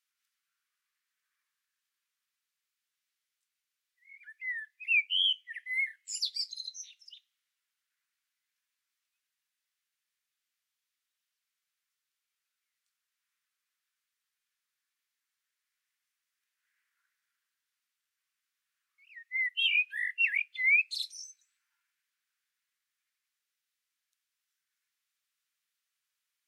I heard a blackbird in our garden.
I sneaked in to get the sound recorder and microphone and
tried to get me close to the bird without scaring it off.
And here is the recording.
Eqipments used
Microphone 1 Sennheiser shotgun MKE 600 Rycote Classic-softie windscreen
birdsong, soundscape, chirp, birds, tweet, bushen, zoom, nature, blackbird, bird, field-recording, spring, chirps, garden, summar, whistling, birdfeed, bird-song, whistle